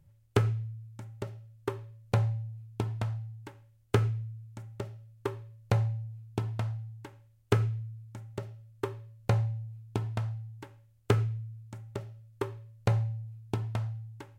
drum rythm1
drums, drum, loop, beat, Asian